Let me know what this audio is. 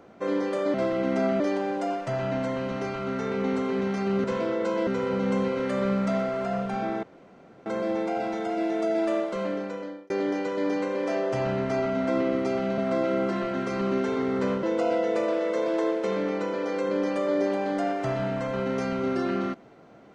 freestyle piano
Just me playing piano. If you want to hear more of my music, go here: Symphonic Chronicles
piano, pretty, freestyle